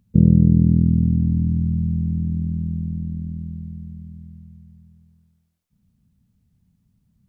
First octave note.